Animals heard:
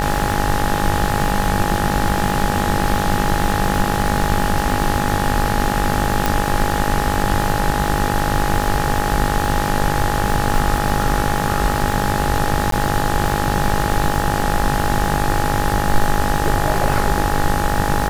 American Crow